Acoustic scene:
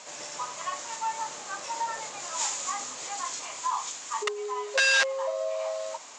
elevator